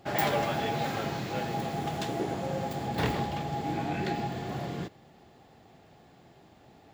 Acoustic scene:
subway